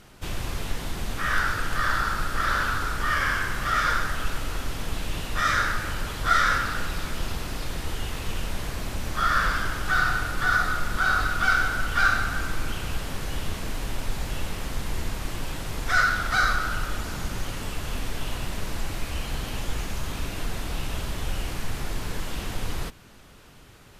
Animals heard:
American Crow